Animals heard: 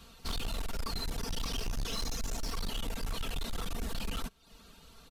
Black-throated Blue Warbler, Northern Parula, Red-eyed Vireo, Unknown Mammal